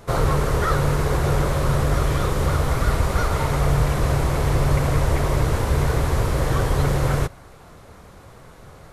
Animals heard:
American Crow, Canada Goose